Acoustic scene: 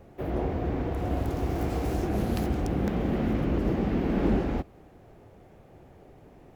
subway